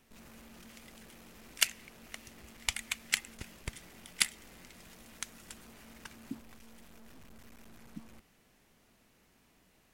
gun reload-A
A gun-reloading sound.
gun, cock, reload